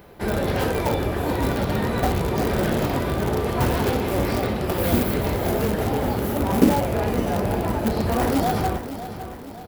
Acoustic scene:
crowded indoor